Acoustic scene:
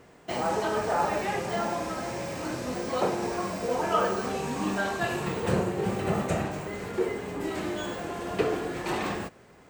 cafe